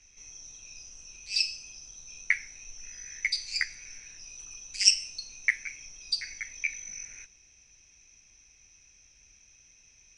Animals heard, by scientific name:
Dendropsophus minutus, Dendropsophus nanus, Pithecopus azureus